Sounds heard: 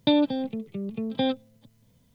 electric guitar, guitar, plucked string instrument, musical instrument, music